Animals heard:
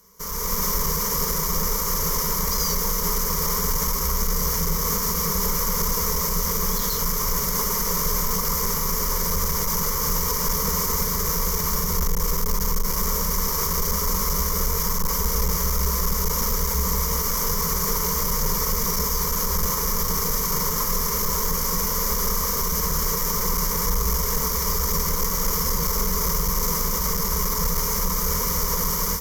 Eurasian Skylark, Hawaii Amakihi